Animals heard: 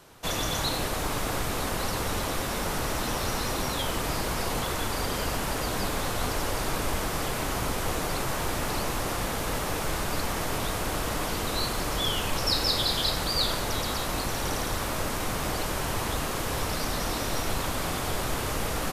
Dusky Flycatcher, Fox Sparrow, Green-tailed Towhee, MacGillivray's Warbler